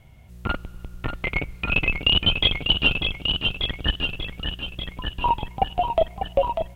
Noise Design
designed from my emx-1 using white noise and multi fx